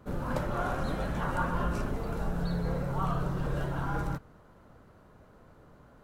Ambient sounds made for my Sound Design class